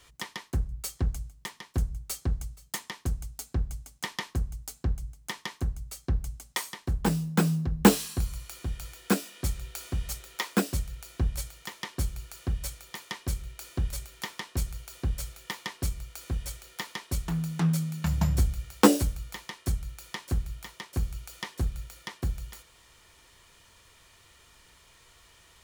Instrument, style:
drum kit, afrobeat